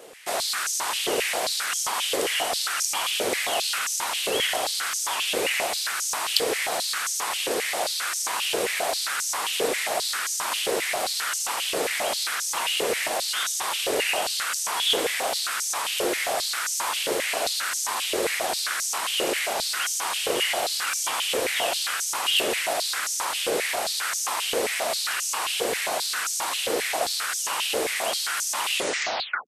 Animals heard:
Scarlet Tanager